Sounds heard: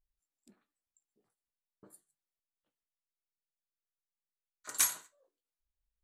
footsteps, keychain